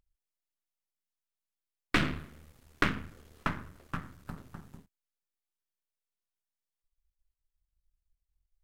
10-2 a tennis ball
bouncing tennis ball
CZ, Czech